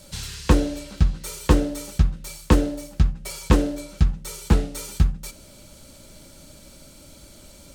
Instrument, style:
drum kit, dance